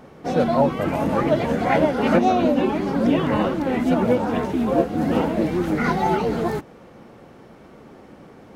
viking battle
In Bork viking market, there was a display, or you might call it a play, about how a battle between viking tribes could look, sound and happen. In this particular play, a thrall betrayed his master on purpose, with bad translation between the danish and german language, causing the two tribes to battle each other instead of doing business.
Recorded with a Sony HI-MD walkman MZ-NH1 minidisc recorder and two WM-61A Panasonic microphones Edited in Audacity
applause, battle, chat, clapping, crowd, danish, fight, german, laughter, noise, people, shield, sword, swords, talk, tourist, tourists, viking, war, yell, yelling